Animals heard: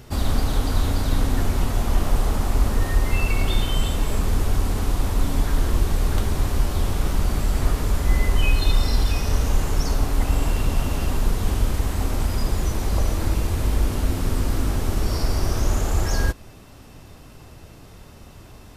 Hermit Thrush, Northern Parula, Ovenbird, Red-winged Blackbird